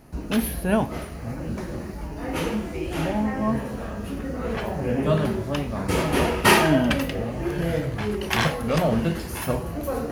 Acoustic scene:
restaurant